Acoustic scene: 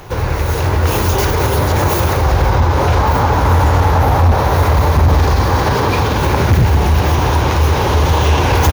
street